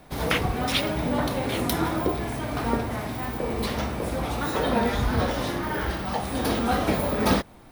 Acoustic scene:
cafe